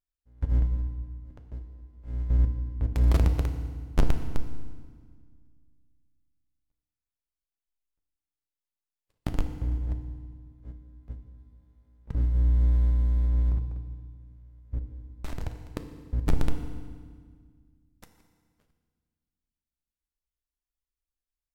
random cable noise
Random noise from fiddling around with a cable I was recording with
Recorded like this, it was kinda ridiculous but very fun:
iPhone -> 1/8" to RCA cable -> used one of the RCA outputs -> RCA to 1/4" adapter -> Scarlett 2i2 -> ProTools
cable, electric, electrical, noise, random